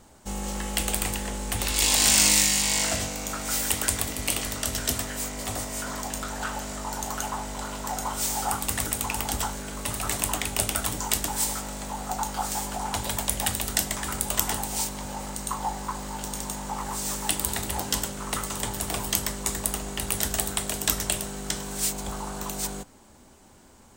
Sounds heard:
coffee machine, keyboard typing